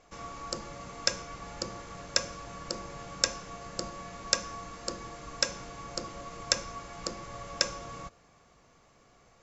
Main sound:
valve